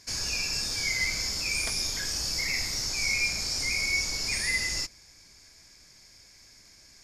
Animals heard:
Black-faced Antthrush, Hauxwell's Thrush, Long-winged Antwren, unidentified bird